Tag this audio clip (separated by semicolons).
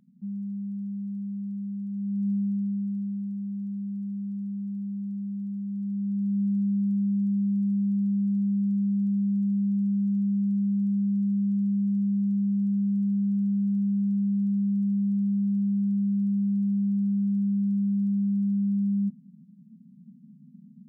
sound; electric; synthetic